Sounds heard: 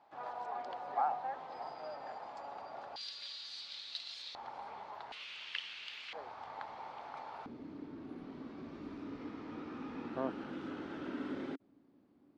bus, motor vehicle (road), vehicle